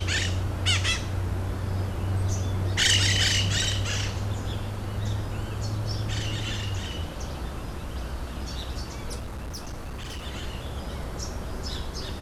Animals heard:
Crimson-fronted Parakeet, Rufous-capped Warbler